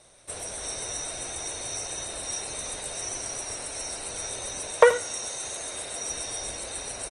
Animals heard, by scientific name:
Boana faber